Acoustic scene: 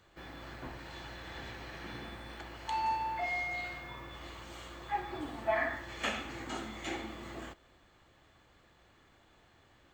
elevator